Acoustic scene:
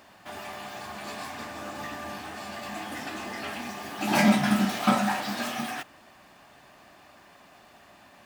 restroom